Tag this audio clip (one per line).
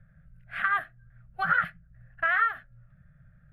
scream
yell
pain